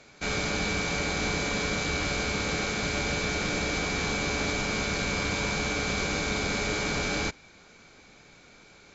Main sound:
pump